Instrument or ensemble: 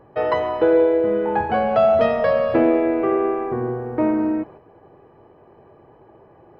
solo piano